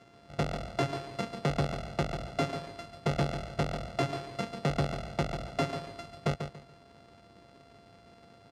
remix of a downtempo beat added by Zajo (see remix link above)
reverb distorsion and compression